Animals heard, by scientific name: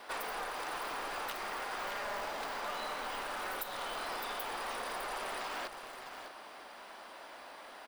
Poecilimon ornatus